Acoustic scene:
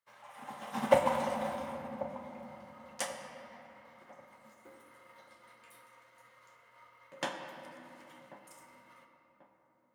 restroom